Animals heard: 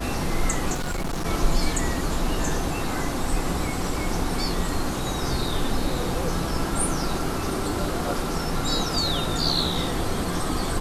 Rufous-collared Sparrow, Yellow-faced Grassquit